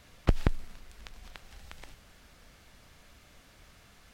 The sound of a stylus hitting the surface of a record, and then fitting into the groove.
needle-drop, record, noise